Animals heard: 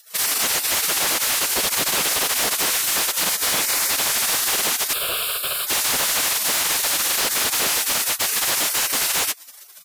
Black-and-white Warbler, Black-throated Green Warbler, Hermit Thrush, Ovenbird, Red-eyed Vireo